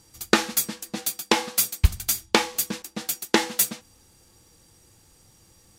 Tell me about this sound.
funk acoustic drum loops
acoustic, loops, drum, funk